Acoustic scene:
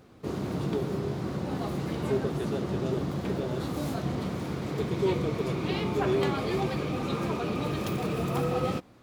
subway